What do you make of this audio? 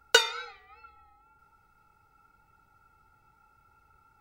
A little hit to a metalic water boiler. Funny
funny, hit, industrial, metal, metalic, percussion